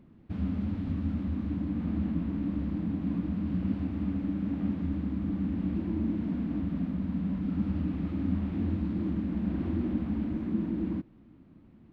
Sähkölinja, sähkölangat soivat, humisevat tuulessa.
Paikka/Place: Kanada / Canada / Baker Lake
Aika/Date: 13.06.1986